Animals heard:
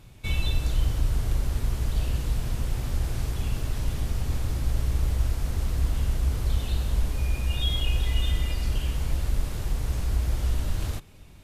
Hermit Thrush, Red-eyed Vireo